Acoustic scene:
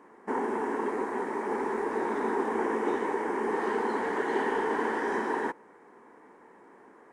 street